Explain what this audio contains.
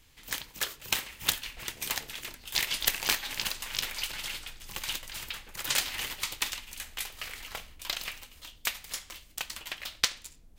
cards edit
Composite of shuffling playing cards and flicking the deck in the air. Recorded on minidisk with a Sony ECM-99 stereo microphone.
effect, environmental-sounds-research, human, random, soundeffect